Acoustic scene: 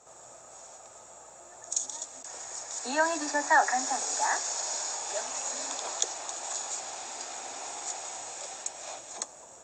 car